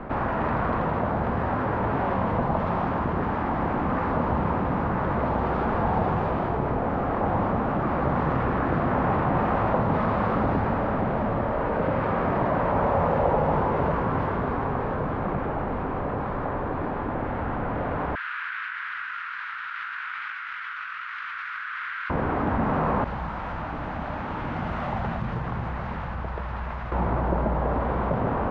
GBB center span east
Ambient recording of the Golden Gate Bridge in San Francisco, CA, USA at the center of the span, east side: traffic noise. Recorded December 18, 2008 using a Sony PCM-D50 recorder with wind sock.